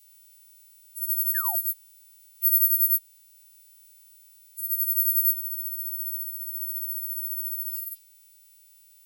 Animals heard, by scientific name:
Sorapagus catalaunicus